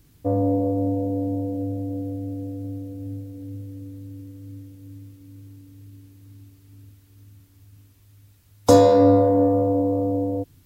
knock pot cover heavy
test my recorder by cellphone and pot cover
bang, hit, kitchen, lid, metal, pot, stainless, steel